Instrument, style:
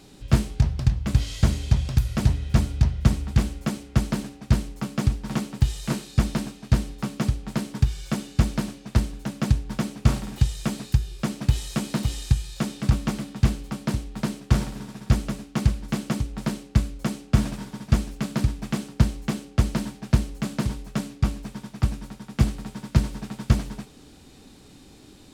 drum kit, jazz